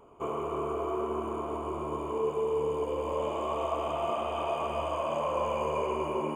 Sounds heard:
singing, human voice